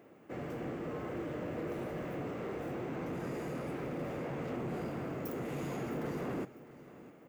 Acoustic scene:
subway